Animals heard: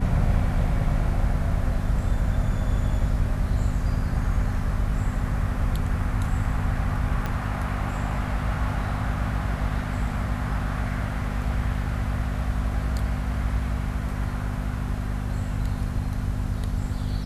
Common Yellowthroat